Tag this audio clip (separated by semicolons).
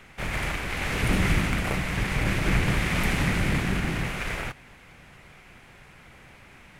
canvas; field-recording; gale; rain; squall; storm; tent; weather; wind